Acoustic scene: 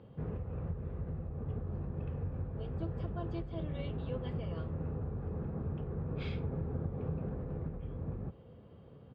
car